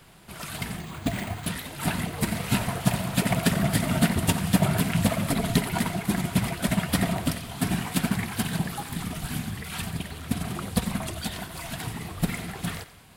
Sunken Garden Waterwheel
Built in 1911, the waterwheel was donated to the city by Mrs H H Phillips of Te Rehunga in Dannevirke.